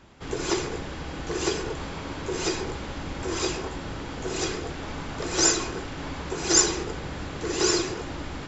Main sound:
slide rail